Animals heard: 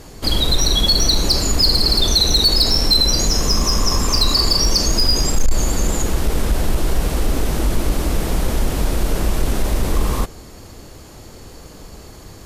Black-throated Green Warbler, Hairy Woodpecker, Hermit Thrush, Winter Wren